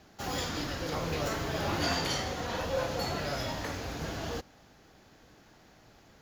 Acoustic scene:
crowded indoor